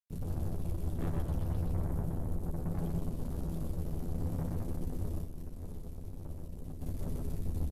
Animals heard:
Eurasian Skylark